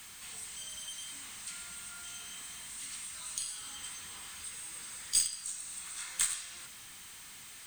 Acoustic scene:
cafe